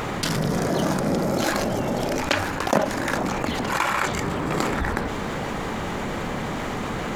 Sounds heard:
skateboard, vehicle